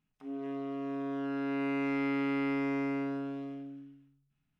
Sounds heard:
wind instrument and woodwind instrument, musical instrument, music